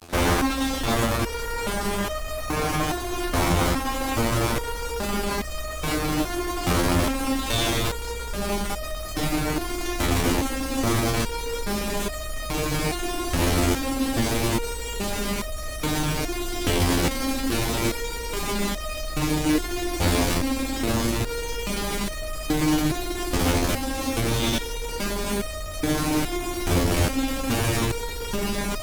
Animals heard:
Blue Jay, Red-eyed Vireo, unidentified bird